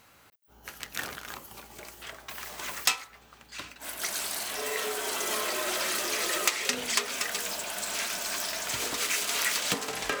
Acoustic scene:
kitchen